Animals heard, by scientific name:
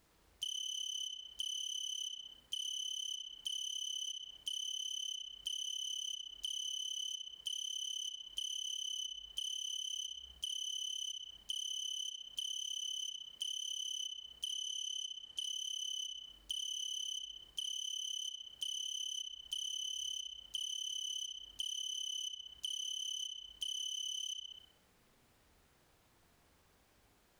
Oecanthus pellucens